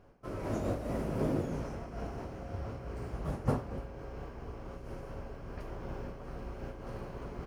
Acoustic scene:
subway